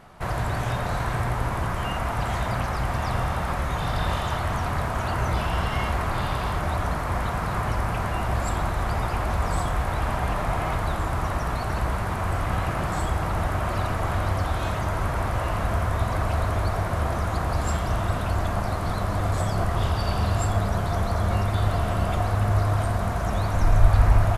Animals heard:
American Goldfinch, Common Grackle, Red-winged Blackbird